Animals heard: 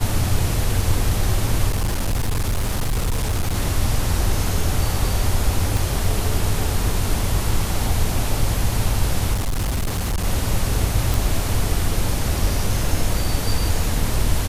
Black-throated Green Warbler